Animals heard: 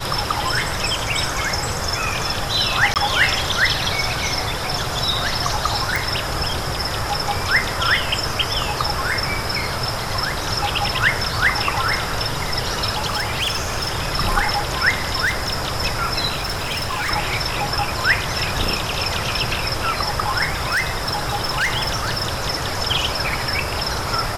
Slate-colored Boubou